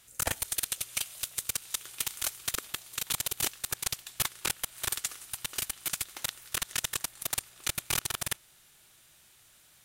JK Het i Pen
A glitch rhythm sequence.
glitch, manipulation